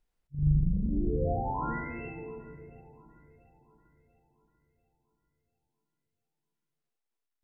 A happy sound reminiscent of Paper Mario made with an instrument I synthesized in Harmor VST within Fruity Loops Studio.
Game, Success, Synthesized, Win